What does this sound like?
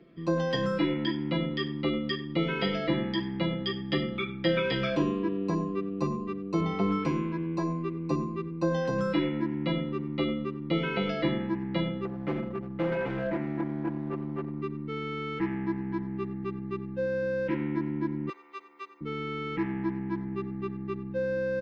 Funny background music #7
You can use this loop for any of your needs. Enjoy. Created in JummBox/BeepBox.
calm, music, soundtrack